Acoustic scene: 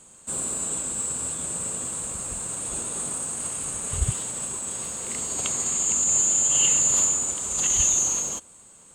park